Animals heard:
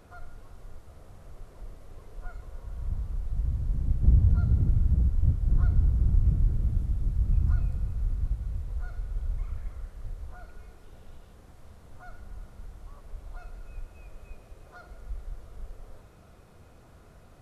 Canada Goose, Red-bellied Woodpecker, Tufted Titmouse